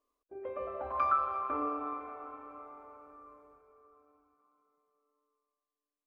A smooth and fast phrase expressing content.